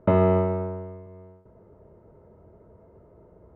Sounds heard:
piano, keyboard (musical), musical instrument, music